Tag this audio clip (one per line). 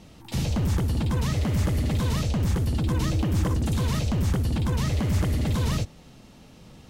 loop
loud
industrial
hard
techno